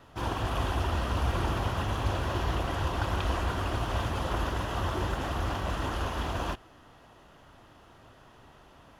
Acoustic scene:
park